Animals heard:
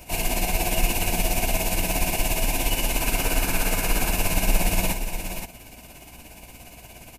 Blue-headed Vireo, Hairy Woodpecker